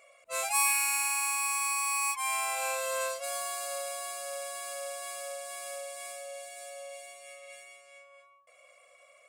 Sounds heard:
harmonica, musical instrument, music